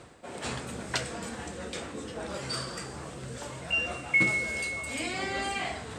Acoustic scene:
restaurant